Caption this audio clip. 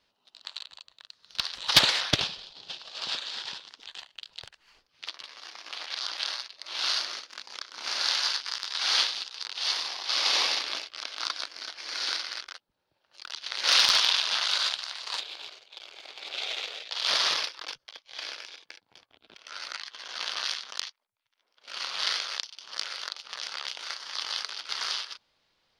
Stainless Steel Scrub Pad recorded with a piezzo mic